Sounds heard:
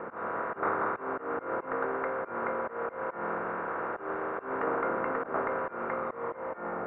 phone ringing, vacuum cleaner